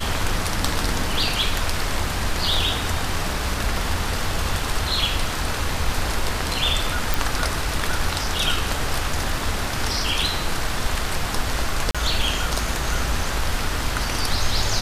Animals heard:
American Crow, Black-and-white Warbler, Chestnut-sided Warbler, Red-eyed Vireo